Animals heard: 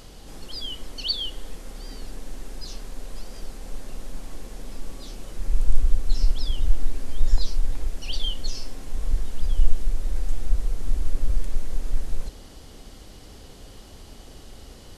Hawaii Amakihi